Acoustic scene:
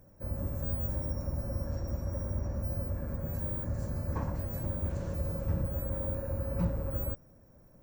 bus